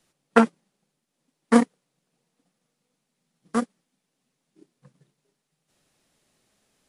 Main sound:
insect buzz